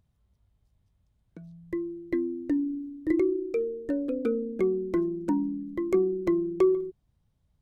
Ranaat (ระนาด) 2
Sample of ranaat (ระนาด) instrument. Unknown studio microphone, no stereo. Record for iOS app 2010.09.28.
ranaat, south-east-asia